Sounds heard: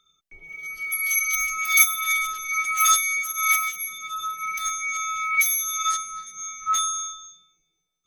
musical instrument, music